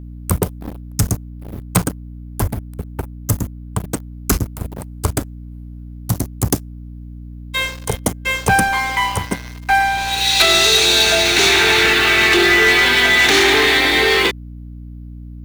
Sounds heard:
keyboard typing, phone ringing